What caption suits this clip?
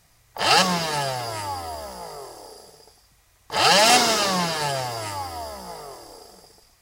Various length of firering up a small vacuumduster